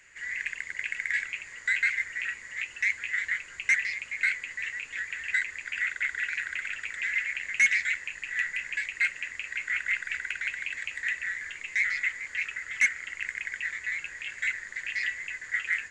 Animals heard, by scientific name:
Boana bischoffi, Sphaenorhynchus surdus